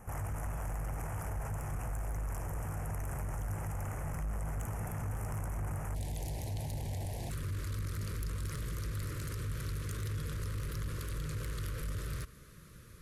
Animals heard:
Blue Jay